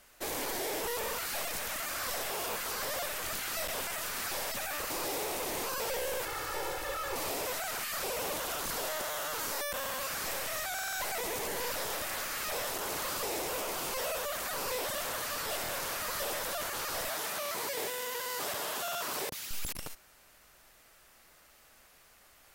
Raw import of a non-audio binary file made with Audacity in Ubuntu Studio